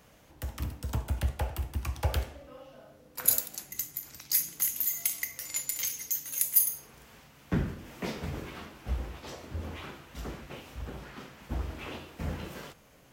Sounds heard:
footsteps, keyboard typing, keychain